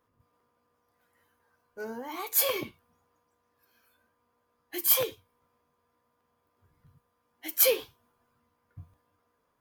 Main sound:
sneeze